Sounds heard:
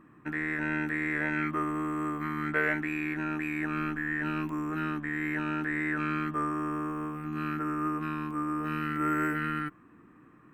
singing, human voice